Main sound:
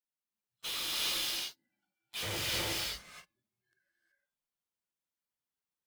sniff